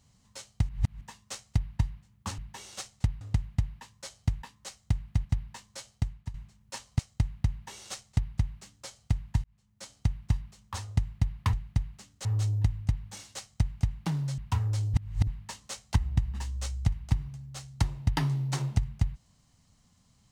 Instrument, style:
drum kit, latin